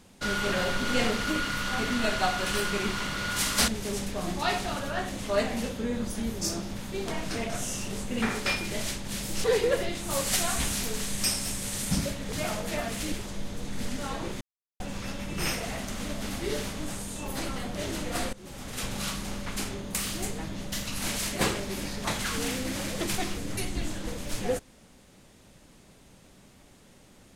Bakery Shop (2) in Vienna, Austria
Inside a bakery shop in Vienna, Austria. Voices, Ambience. XY recording with Tascam DAT 1998, Vienna, Austria